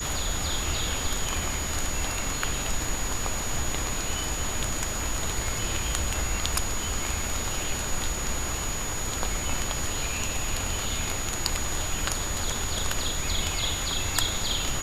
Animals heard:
American Robin, Ovenbird, Red-eyed Vireo